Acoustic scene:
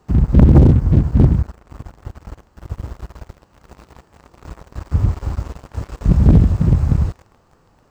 residential area